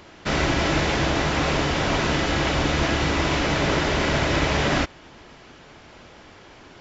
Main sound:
fan